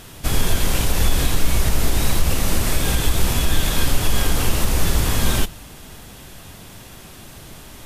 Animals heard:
Blue Jay